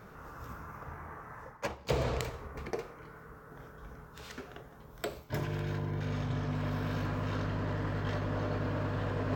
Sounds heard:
microwave